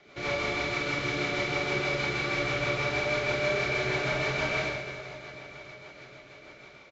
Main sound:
pump